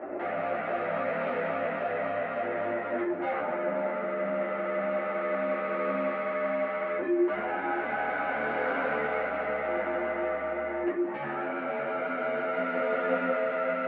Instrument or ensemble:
electric guitar